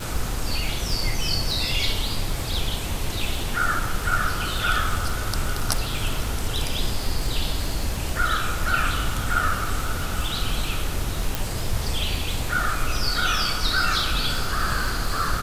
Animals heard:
American Crow, Louisiana Waterthrush, Pine Warbler, Red-eyed Vireo